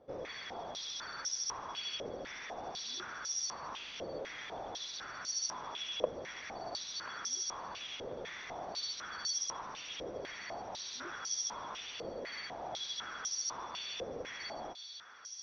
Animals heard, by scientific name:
Leptodactylus latrans